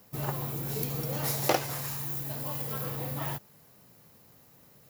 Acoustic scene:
restaurant